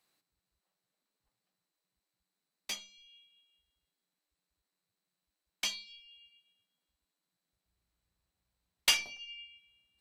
machete fight hit sword metallic metal free